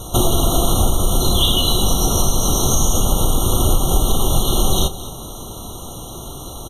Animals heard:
Black-throated Blue Warbler, Ovenbird, Red-eyed Vireo